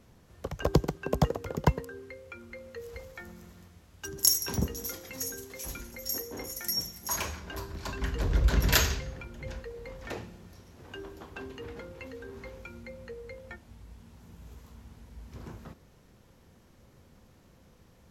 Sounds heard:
door open close, keyboard typing, keychain, phone ringing